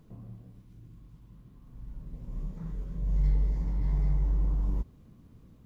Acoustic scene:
elevator